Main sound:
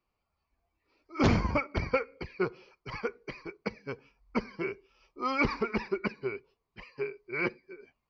cough